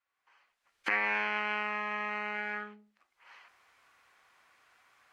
Part of the Good-sounds dataset of monophonic instrumental sounds.
instrument::sax_baritone
note::G#
octave::2
midi note::32
good-sounds-id::5259